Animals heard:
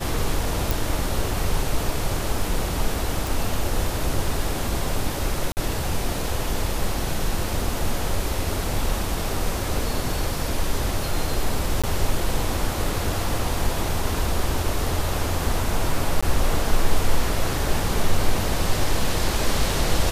Black-throated Green Warbler